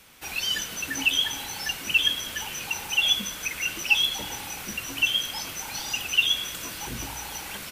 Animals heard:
Ring-necked Dove, White-browed Robin-Chat